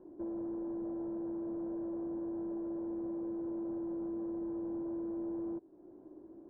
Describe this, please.
just a clip of my shopvac while I was vaccuming my studio :)